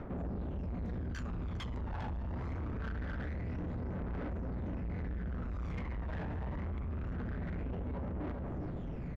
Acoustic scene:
restaurant